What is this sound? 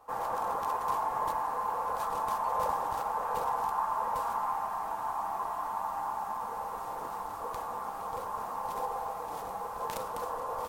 Denver Sculpture Lao Tsu
Contact mic recording of steel sculpture “Lao Tzu” by Mark diSuvero 1994, outside the Denver Art Museum. Recorded February 20, 2011 using a Sony PCM-D50 recorder with Schertler DYN-E-SET wired mic; mic on one of the main legs.